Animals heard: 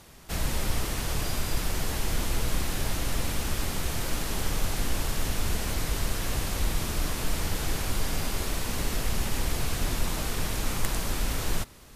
Black-throated Green Warbler